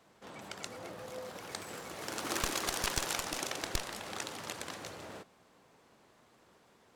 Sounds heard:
bird, wild animals, animal